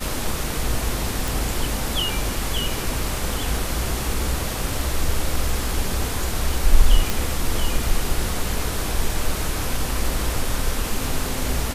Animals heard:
American Robin